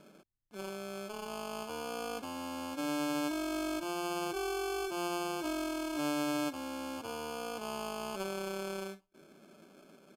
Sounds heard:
trumpet, brass instrument, musical instrument, music